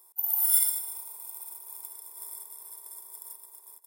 Rice pour
This is the sound of rice being poured into a pan/cup. Hope this comes in handy for someone doing foley for a cooking scene!